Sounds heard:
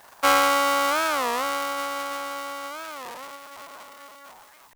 gong, percussion, musical instrument, music